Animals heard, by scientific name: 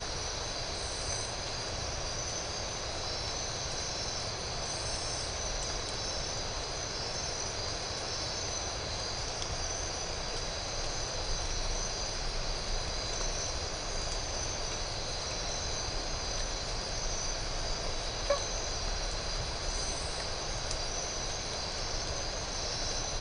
Boana faber